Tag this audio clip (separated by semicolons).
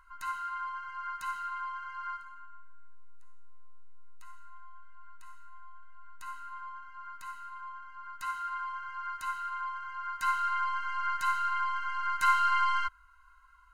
Music-Beds; Tension